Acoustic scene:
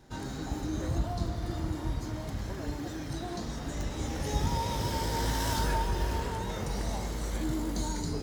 street